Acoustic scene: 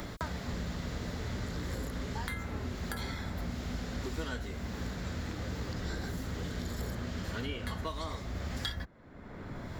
restaurant